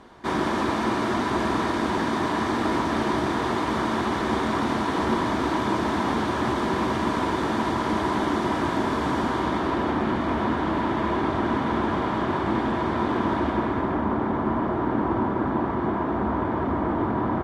Hervidor de agua
ZoomH2n, Domestic, Field-recording, Hervidor, Sound-design